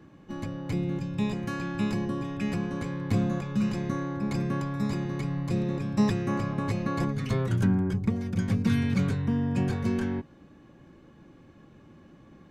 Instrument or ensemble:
acoustic guitar